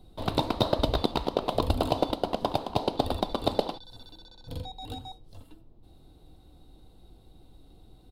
SoundScape GPSUK taja,matthew,martin 5W
cityrings, galliard, soundscape